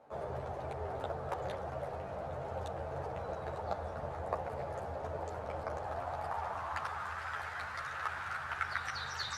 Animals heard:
Black-capped Chickadee, Ovenbird